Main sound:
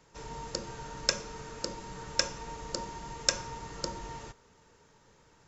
valve